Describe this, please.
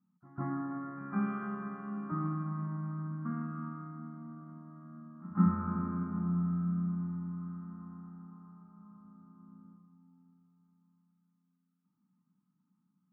A quiet slow phrase expressing loss.
lost, loss, sorrow, defeated, melancholy